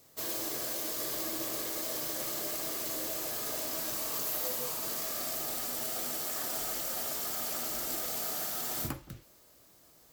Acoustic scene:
kitchen